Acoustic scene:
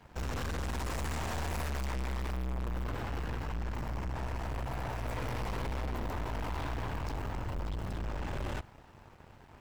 street